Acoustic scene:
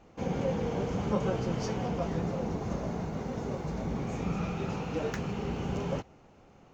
subway